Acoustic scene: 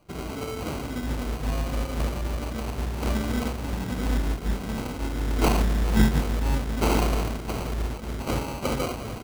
cafe